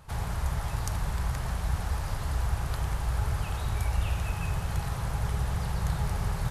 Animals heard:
Baltimore Oriole